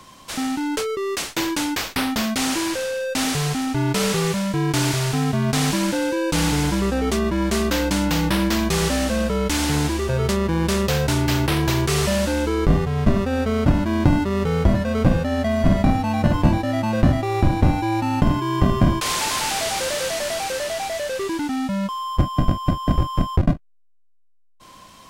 Pixel Song #14
Another piece of music. This time, I tried to actually have an ending, of sorts. Most of the time, I seem to create build up, or try to. But I haven't really focused on making an ending. Anyways, this is completely free, which means you can use it for any projects, or things that fit into that category.
short, pixel